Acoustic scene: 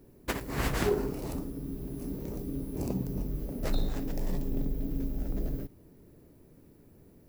elevator